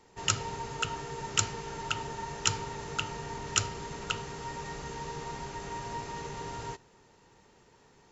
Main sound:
valve